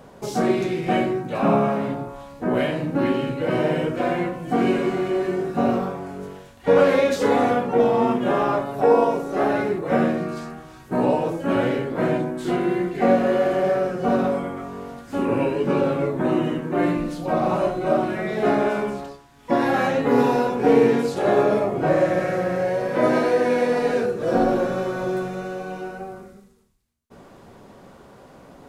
Good King Wenceslas
Group of 18 Australians singing the first three verses, in a lounge room, with a piano. Recorded on a Marantz PMD 661, 6 September 2019, with a Rode NT4.
carol, gathering, Christmas, family, home, traditional